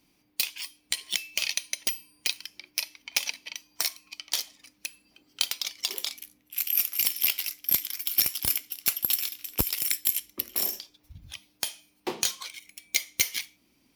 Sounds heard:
cutlery dishes, keychain